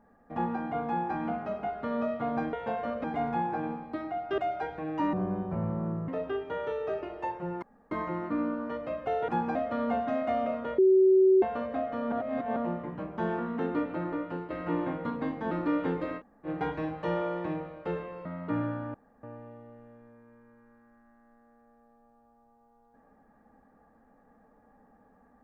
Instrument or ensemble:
solo piano